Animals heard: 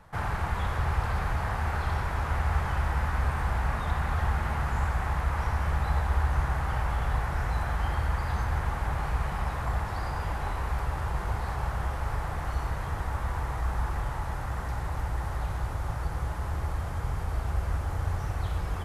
unidentified bird